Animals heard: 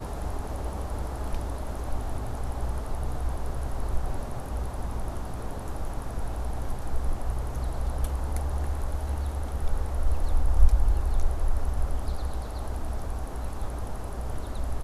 American Goldfinch